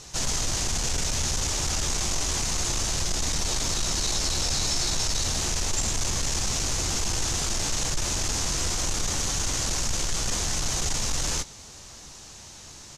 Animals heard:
Ovenbird